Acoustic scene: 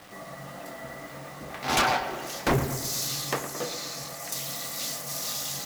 restroom